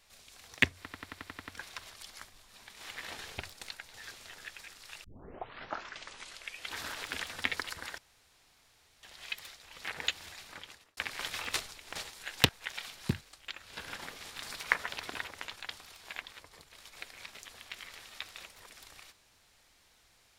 rocks rolling and leaf rustle
Foley SFX produced by my me and the other members of my foley class for the jungle car chase segment of the fourth Indiana Jones film.
leaf, rocks